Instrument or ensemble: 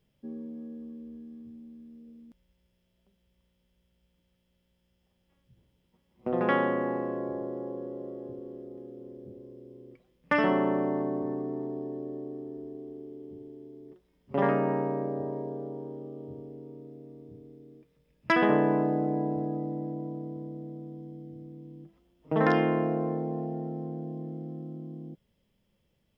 electric guitar